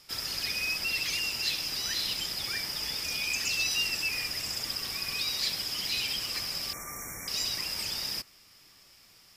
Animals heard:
Dideric Cuckoo, Gray-backed Camaroptera